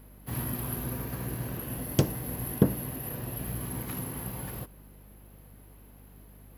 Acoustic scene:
kitchen